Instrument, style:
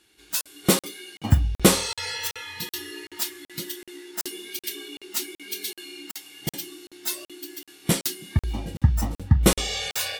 drum kit, jazz